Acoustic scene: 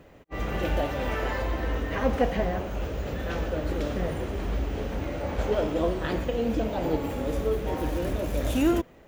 subway station